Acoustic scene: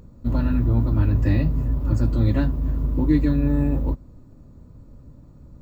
car